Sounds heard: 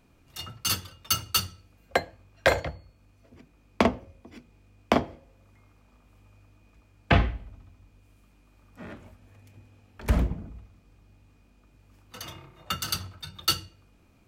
cutlery dishes, wardrobe drawer open close